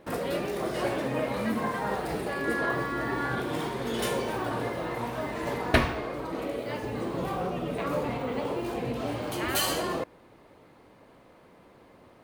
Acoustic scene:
crowded indoor